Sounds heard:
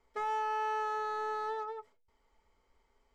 wind instrument and woodwind instrument, musical instrument, music